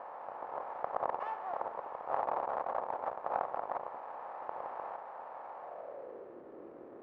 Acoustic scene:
residential area